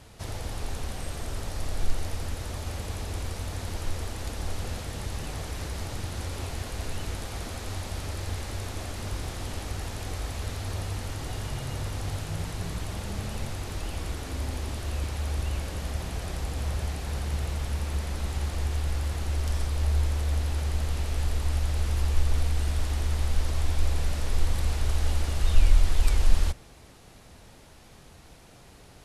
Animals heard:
American Robin, unidentified bird